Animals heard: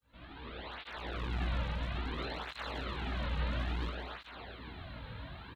Ovenbird, Yellow-bellied Flycatcher